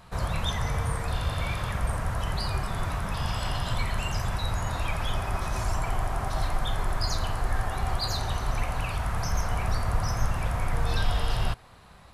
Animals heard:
Gray Catbird, Red-winged Blackbird